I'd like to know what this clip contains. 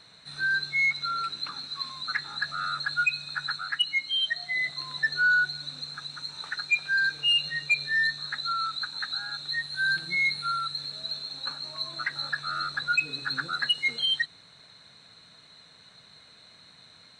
Tropical Bird Sounds 03
Taken during a field trip at the Natural History Museum in Barcelona, Spain (2019). A collection of sounds of different bird species, a few of them already extinct.
rainforest, birds, jungle, tropical, bird, nature, exotic